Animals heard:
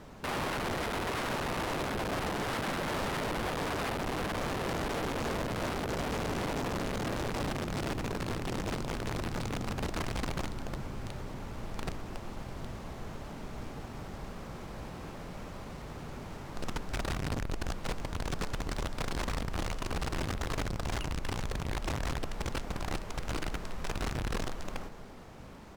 Hermit Thrush